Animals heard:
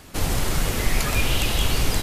Red-winged Blackbird, Swainson's Thrush